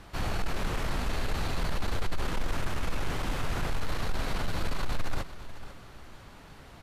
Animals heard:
Dark-eyed Junco